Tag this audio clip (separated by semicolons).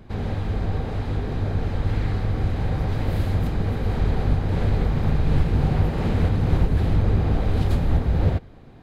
railway; rail; subway; binaural; platform; station; departure; london-underground; england; tube; transport; railway-station; underground; announcement; departing; metro; train; london; trains; headphones; train-station; arrival; field-recording